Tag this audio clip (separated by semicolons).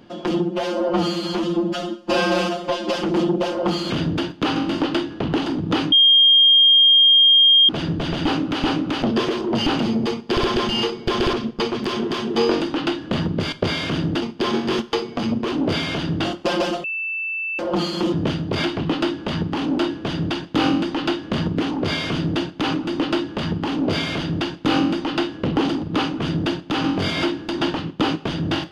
drums; drumloop; beat; cleaner; breakbeat; quantized; groovy; drum-loop; rubbish